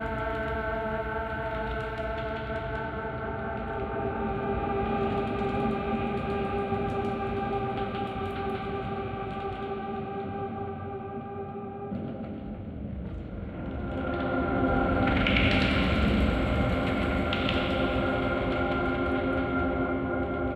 Abadoned Nuclear Factory